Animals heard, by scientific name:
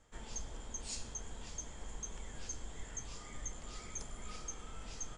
Adenomera diptyx